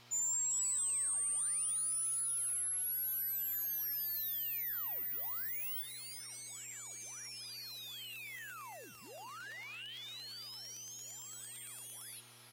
UFO Turbine
Loading an alien craft.
aircraft, alien, charge, craft, energy, load, noize, power, propulsion, turbine, ufo